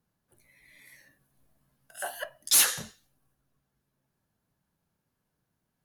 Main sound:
sneeze